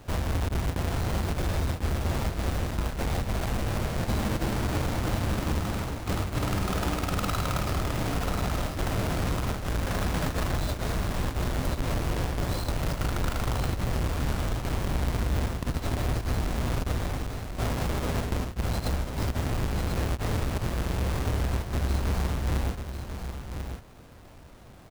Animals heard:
American Goldfinch, Common Grackle, Eastern Phoebe, Red-winged Blackbird